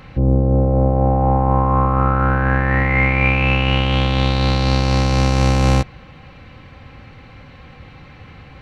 ANALOG DRONE 1
A drone sound i created using a DSI Mopho, recorded in Logic. I didn't use any fx.
It's a filter sweep with some resonance and LFO 1 is modulating PAN position.
ambient, analog, drone, DSI, electronic, filter-sweep, LFO, mopho, subtractive, synth